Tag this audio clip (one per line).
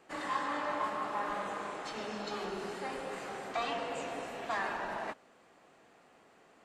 ambient
hanoi
field-recording
airport
vietnam